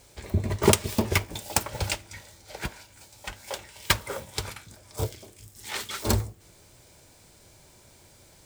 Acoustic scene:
kitchen